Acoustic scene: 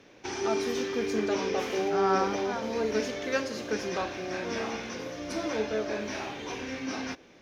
restaurant